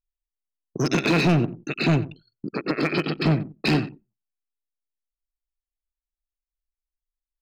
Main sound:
throat clearing